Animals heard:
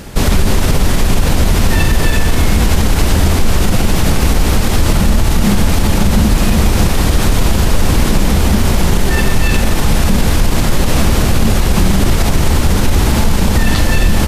Blue Jay